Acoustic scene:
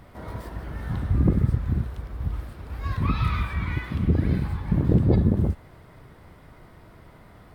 residential area